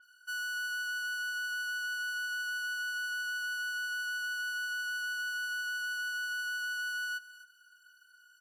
Transistor Organ Violin - F#6
Sample of an old combo organ set to its "Violin" setting.
Recorded with a DI-Box and a RME Babyface using Cubase.
Have fun!